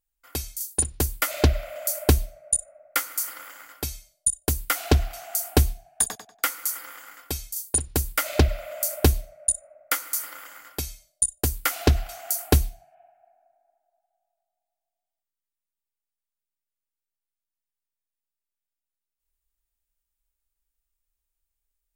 min dub 03
i dont do my dubstep at half-time, hence 70 or 69. (65-75)
did this loop in reason on the redrum.
请创造伟大的东西
drums, dub, dubstep, beat, 138, loop, 69, breaks, minimal